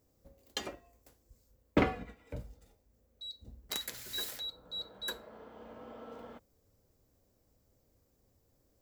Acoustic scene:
kitchen